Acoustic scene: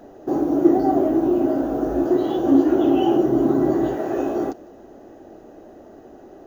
park